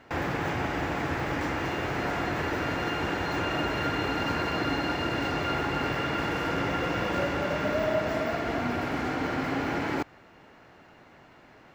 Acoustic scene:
subway station